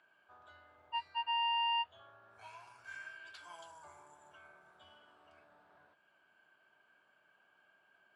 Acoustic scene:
car